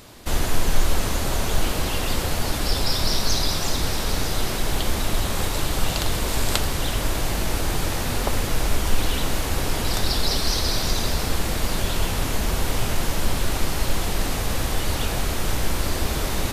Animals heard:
Black-and-white Warbler, Chestnut-sided Warbler, Eastern Wood pewee